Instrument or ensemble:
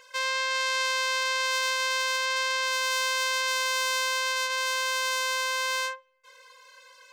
trumpet in c